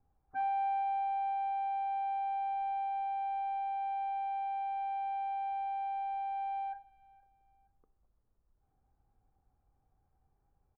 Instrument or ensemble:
accordion